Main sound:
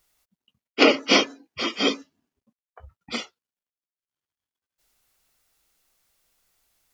sniff